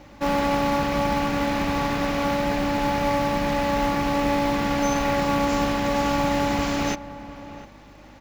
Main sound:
fan